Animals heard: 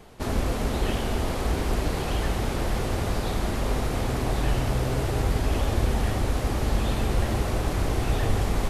Red-eyed Vireo